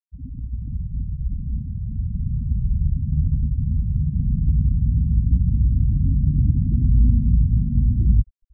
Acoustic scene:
street